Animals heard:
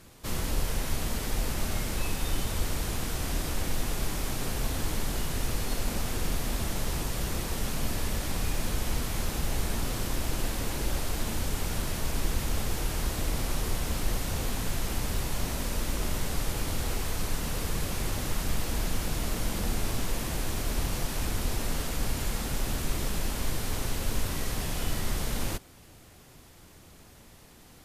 Hermit Thrush